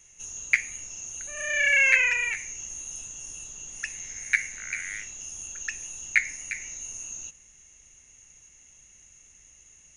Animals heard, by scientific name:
Leptodactylus podicipinus, Physalaemus albonotatus, Pithecopus azureus